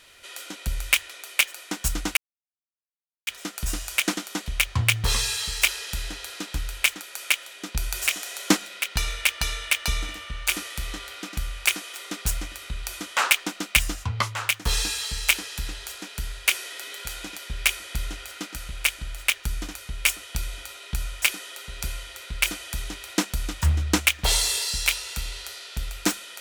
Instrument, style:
drum kit, funk